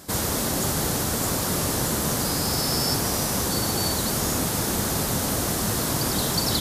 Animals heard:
Black-throated Green Warbler, Ovenbird